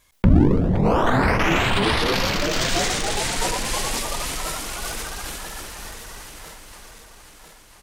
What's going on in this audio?
A synthesized high tech warp drive sound to be used in sci-fi games. Useful for when a spaceship is initiating faster than light travel.
ftl, futuristic, game, gamedev, gamedeveloping, games, gaming, high-tech, hyperdrive, indiedev, indiegamedev, science-fiction, sci-fi, sfx, spaceship, video-game, videogames, warp, warp-drive, warpdrive